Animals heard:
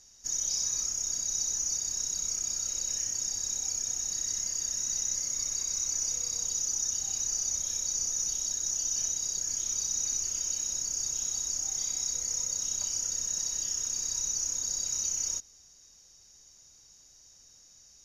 Amazonian Trogon, Buff-breasted Wren, Gray-fronted Dove, Plumbeous Antbird, Ruddy Pigeon, unidentified bird